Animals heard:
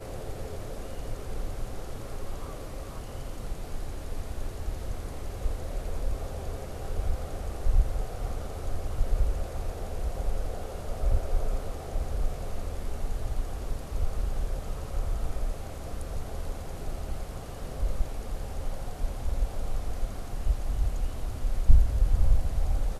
Canada Goose